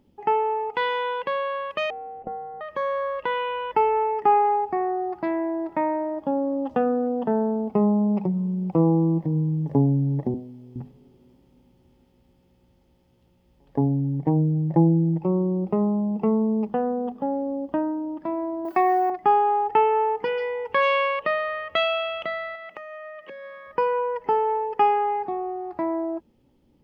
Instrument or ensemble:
electric guitar